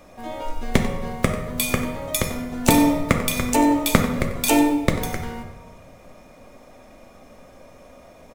SoundScape RB KarmeleVictorKarla
Soundscape made by pupils at the Ramon Berenguer school, Santa Coloma, Catalunya, Spain; with sounds recorded by pupils at Humpry David, UK; Mobi and Wispelberg, Belgium.
karla, ramon-berenguer, victor, soundscape, karmele